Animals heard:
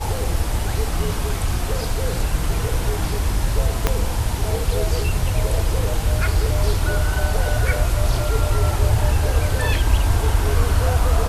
Red-eyed Dove